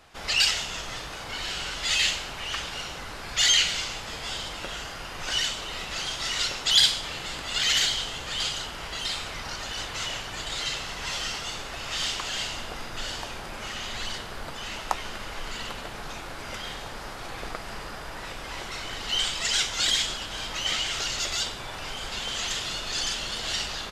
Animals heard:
Crimson-fronted Parakeet